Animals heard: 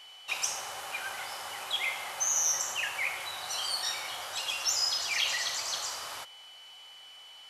Gray Catbird, Ovenbird